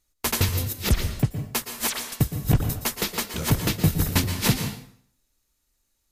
92bpm QLD-SKQQL Scratchin Like The Koala - 013
turntablism, record-scratch